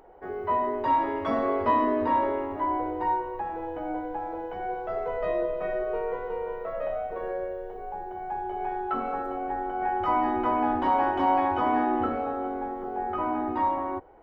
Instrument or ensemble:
solo piano